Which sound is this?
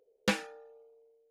Ludwig Black Beauty Snare Drum Open Rimshot Unprocessed
Sampled of a Ludwig 14 inch by 6.5 inch Black Beauty snare drum. This is one of the most popularly recorded snares of all time. Enjoy!
cymbal, drum, ludwig, paiste, pearl, percussion, sabian, yamaha, zildjian